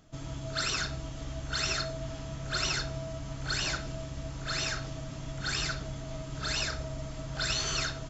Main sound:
slide rail